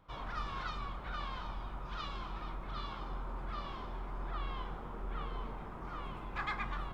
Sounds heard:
gull and seagull, bird, wild animals, animal